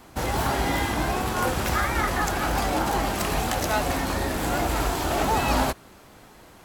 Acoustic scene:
park